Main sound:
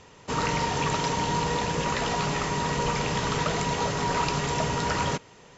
pump